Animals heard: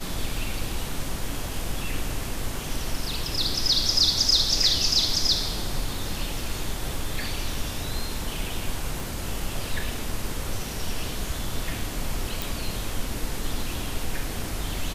Black-capped Chickadee, Eastern Wood pewee, Ovenbird, Red-eyed Vireo